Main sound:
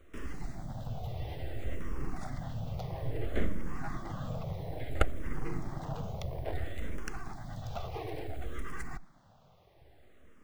mosquito